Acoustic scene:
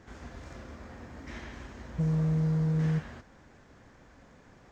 elevator